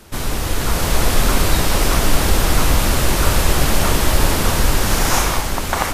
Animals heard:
Eastern Chipmunk